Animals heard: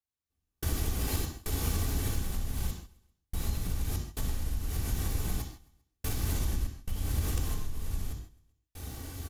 Hawaii Amakihi